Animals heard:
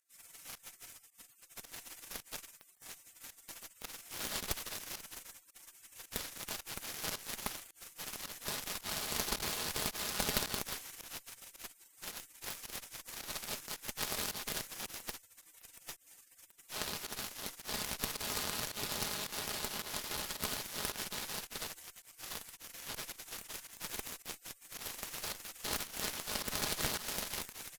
Hawaii Amakihi